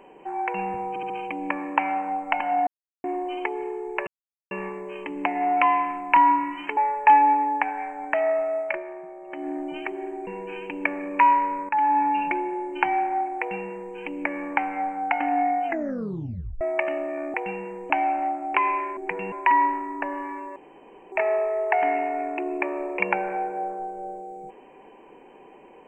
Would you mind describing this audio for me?
It's a mix of beautiful, relaxing, creepy, and ominous to me. YMMV.
Anyway, what you could use this for:
-BGM
-a music box sound
-come up with your own idea. I've ran out.